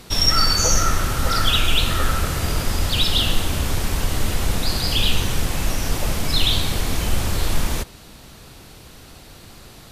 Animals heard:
American Crow, Black-throated Green Warbler, Red-eyed Vireo